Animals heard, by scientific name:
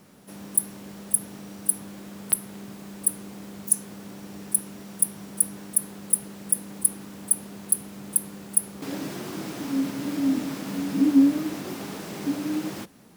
Decticus albifrons